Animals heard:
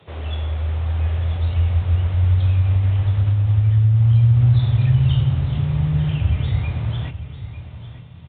Gray Catbird